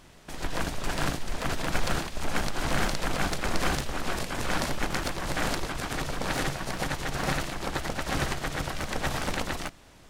You are flying away in a little helicopter! I used this for the end of a little game I made:
flutter, whirl, whirly-bird, propeller, fan, helicopter, pinwheel, wind-mill, whirr, beating, flapping, spin